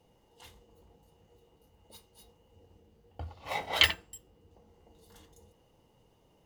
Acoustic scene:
kitchen